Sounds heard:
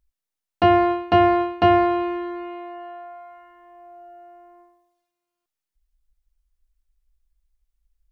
piano, keyboard (musical), musical instrument, music